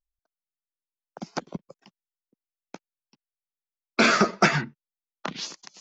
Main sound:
cough